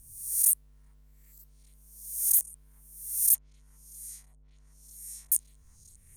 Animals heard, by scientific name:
Eupholidoptera uvarovi